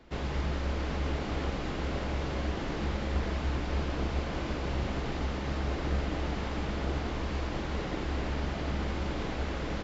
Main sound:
fan